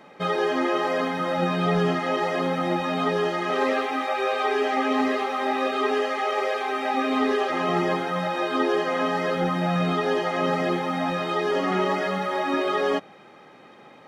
Short piece of music thought as a background to make feel the viewer-listener uncomfortable.
ambience, atmosphere, dark, music